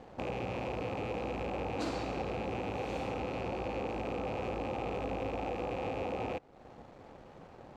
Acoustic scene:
subway station